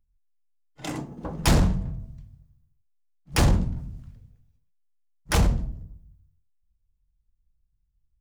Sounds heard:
slam, truck, car, motor vehicle (road), vehicle, door, domestic sounds and home sounds